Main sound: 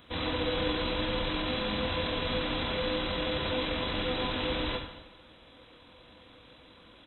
fan